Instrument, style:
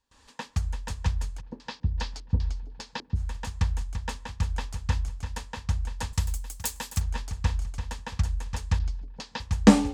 drum kit, afrobeat